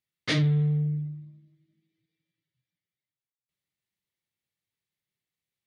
Dist Chr D oct pm
D (4th) string open, G (3rd) string, 7th fret. Down strum. Palm muted.
distorted-guitar, distorted